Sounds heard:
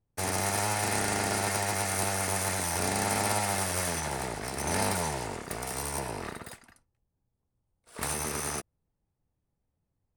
engine starting, engine